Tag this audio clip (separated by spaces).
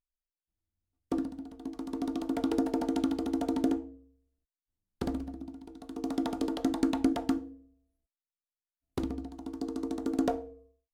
drum percussion